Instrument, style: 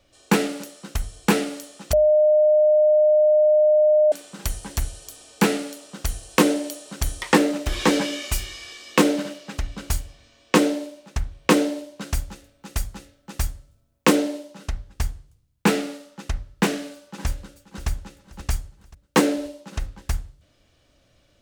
drum kit, hiphop